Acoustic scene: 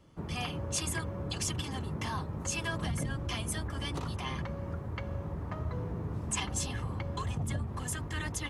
car